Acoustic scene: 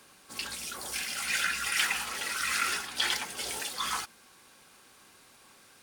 kitchen